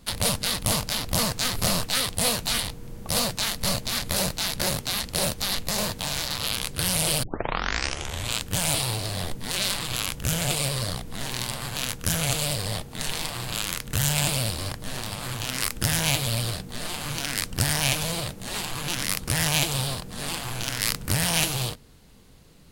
Zipping a zipper repeatedly. Recorded using H4N.
zipping, zipper, repeated-zipping